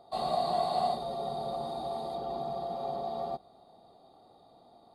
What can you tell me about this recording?
Water goes through radiator in a bathroom, also you can hear many connecting water activities. Recorded on Barcus Berry 4000 mic and Tascam DR-100 mkII recorder.